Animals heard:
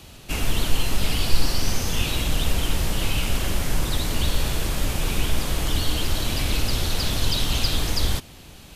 Black-throated Blue Warbler, Ovenbird, Red-eyed Vireo